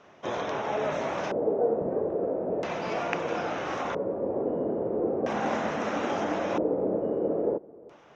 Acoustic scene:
crowded indoor